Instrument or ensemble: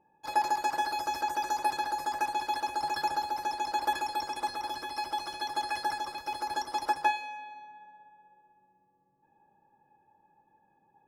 dan tranh